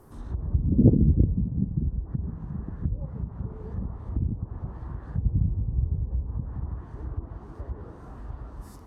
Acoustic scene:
park